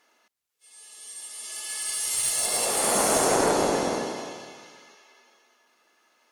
Long Flashback Transition
A short, whooshy sound for use during a cinematic transition to a flashback or something. I made it for my short film and it was very useful, so I thought I'd share for free.
adobe-audition, cymbal, effect, fade, flashback, free, transition, whoosh, woosh